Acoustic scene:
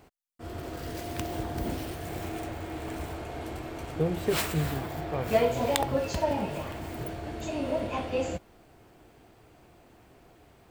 subway